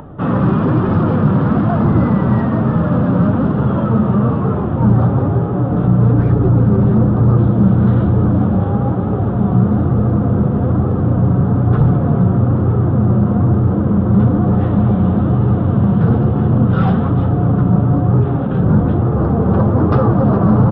driving with city bus
bus travel, driving in city - bus
Recording: Tascam HD-P2 and BEYERDYNAMIC MCE82;